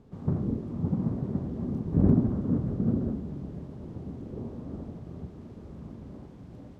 Nagranie wykonane podczas burzy nad Warszawą 19 lipca 2015 roku z użyciem włochacza zasłaniającego mikrofony.